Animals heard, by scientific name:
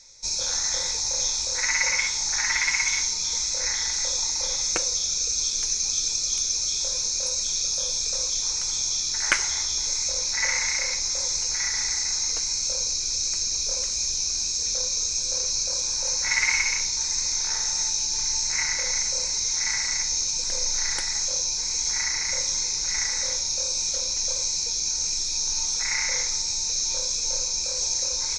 Boana albopunctata, Boana lundii, Dendropsophus cruzi